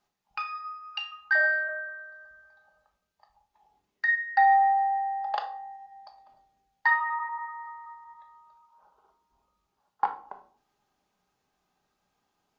ambient with micro contact
kaoos, contact, ambient, submarine, micro